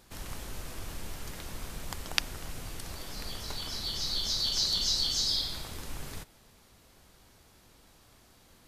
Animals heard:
Ovenbird